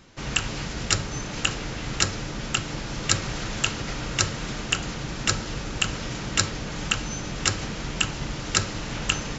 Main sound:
valve